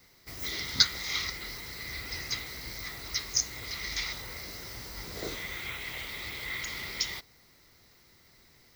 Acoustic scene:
elevator